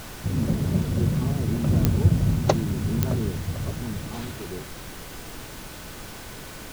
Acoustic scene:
car